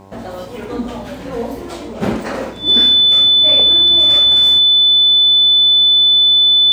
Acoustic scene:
cafe